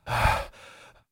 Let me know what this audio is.
Breath Gasp 01
Breath recorded for multimedia project